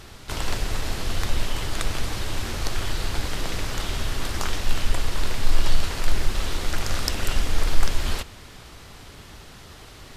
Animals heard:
Red-eyed Vireo